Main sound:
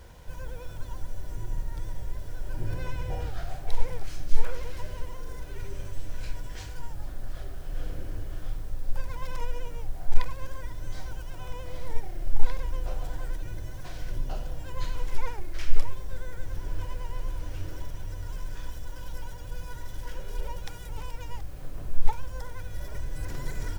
mosquito